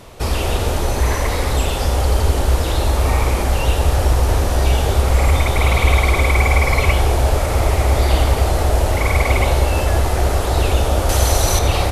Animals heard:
Red-eyed Vireo, Song Sparrow, Wood Thrush